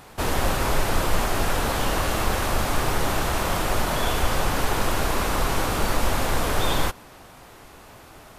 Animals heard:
Blue-headed Vireo